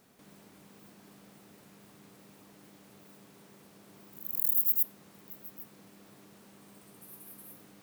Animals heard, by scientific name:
Callicrania ramburii